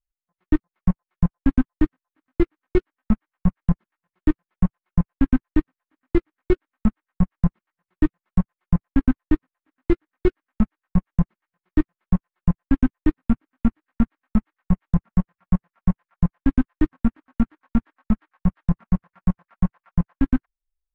Wet pizza rat 2 (351998 lg steam-whistle-lo-fi)
Delayed distorted synth stab melody
delay, distant, dry, electric, electronic, loop, melodic, melody, remix, resample, rework, synth, synthesizer-loop, synthesizer-melody, synth-loop, synth-melody, trance